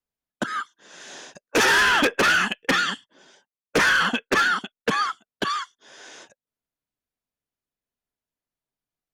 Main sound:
cough